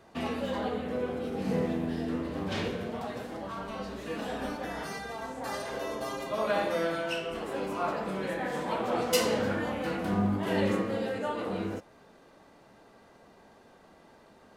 Musicians are preparing for a gig. Everybody plays something else, so the cacophony is extreme. Recorded with Zoom H1.